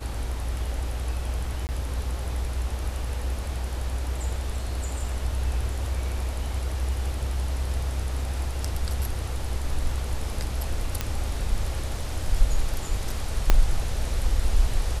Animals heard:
Tufted Titmouse